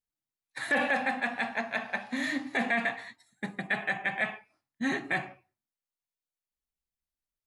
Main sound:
laughter